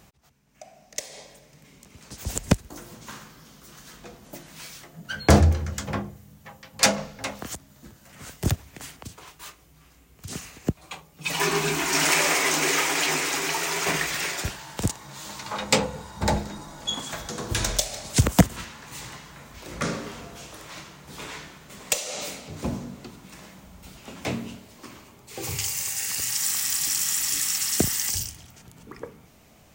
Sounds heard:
door open close, footsteps, light switch, running water, toilet flushing